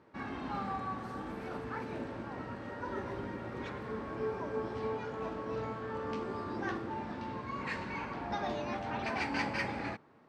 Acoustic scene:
park